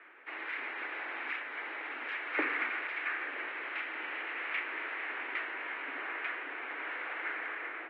this is a slow pull of the scrim across the stage
This is a recording of a person running across the stage pulling a scrim that was hung on a track so we could divide the stage. The sound was so distinctive that I decided to record it in case i wanted to use it for transitions and blackouts.
This is part of a pack of recordings I did for a sound design at LSU in 2005.
curtain, metal, pull, scrim, track